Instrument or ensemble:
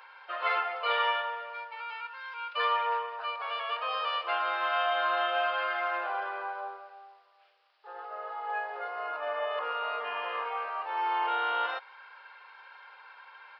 wind octet